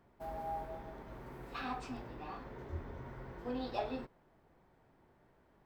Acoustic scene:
elevator